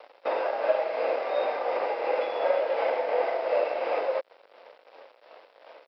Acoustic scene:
subway station